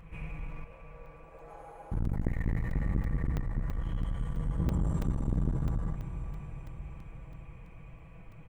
I recorded a glass of water and my self blowing into a samson condenser mic. Added filters give us...